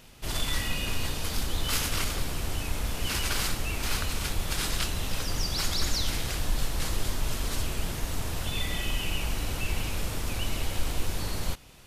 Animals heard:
American Robin, Chestnut-sided Warbler, Eastern Wood pewee, Red-eyed Vireo, Wood Thrush